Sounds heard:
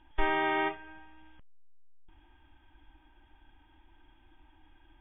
vehicle horn and car horn and honking, car, motor vehicle (road), vehicle, alarm